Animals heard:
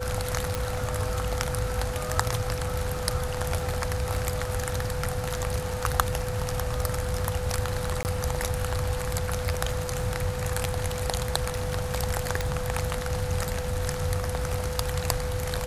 Canada Goose